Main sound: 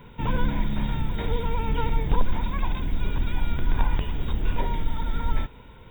mosquito